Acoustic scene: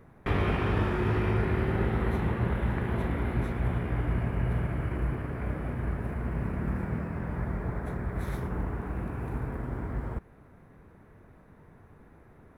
street